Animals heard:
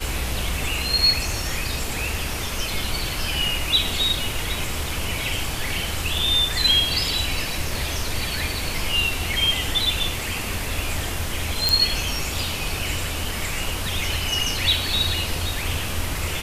American Robin, Hermit Thrush, Hermit Warbler